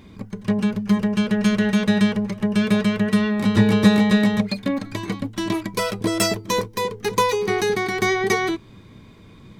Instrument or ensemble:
acoustic guitar